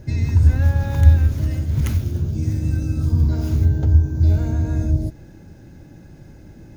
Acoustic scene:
car